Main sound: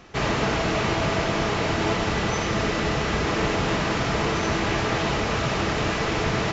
fan